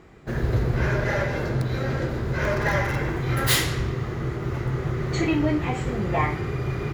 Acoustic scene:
subway